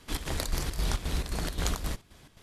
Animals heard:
Eastern Wood-Pewee, Red-eyed Vireo